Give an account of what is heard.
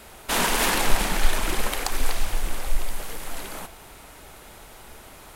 Recorded in Santorini, just near the shore, really close to the water. The sounds are made by water hitting large rocks while the hiss is made by the water flowing through little stones.